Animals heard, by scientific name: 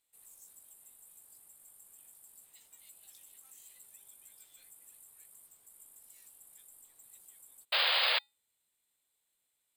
Decticus albifrons